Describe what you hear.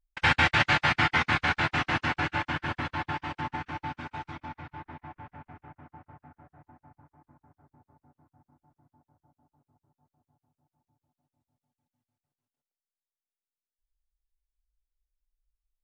electronic stab 1 mono
A power chord stab processed through a gapper.
chopped, complex-sound, effect, electronic, future, gapper, glitch, loop, machine, mono, one-shot, oneshot, power-chord, sci-fi, sfx, sound-design, sounddesign, soundeffect, stab, synthetic